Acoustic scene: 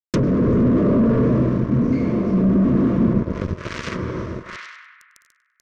elevator